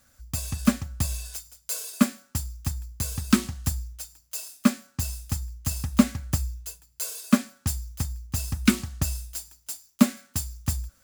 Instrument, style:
drum kit, hiphop